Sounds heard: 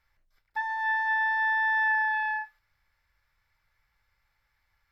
wind instrument and woodwind instrument, musical instrument, music